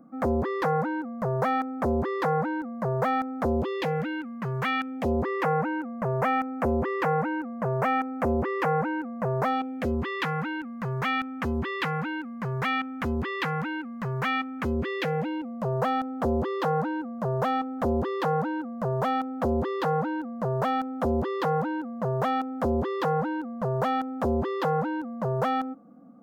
04 Good Loop
Arpio5 Synth Arpeggiator
Arpeggiator, Arpio5, Synth